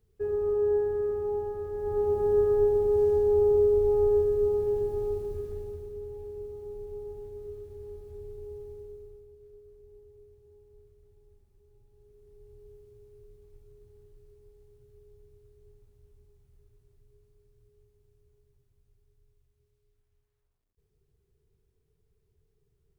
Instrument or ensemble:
grand piano